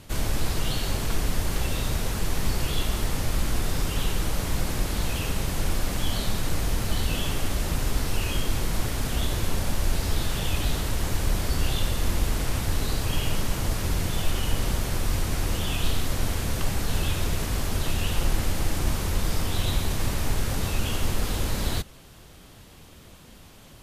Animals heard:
Ovenbird, Red-eyed Vireo